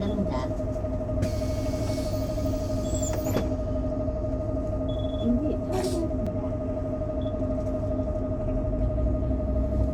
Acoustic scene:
bus